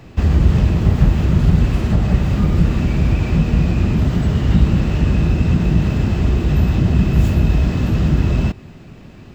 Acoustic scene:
subway